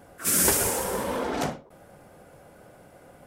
sci fi door sound
Door, Sci-fi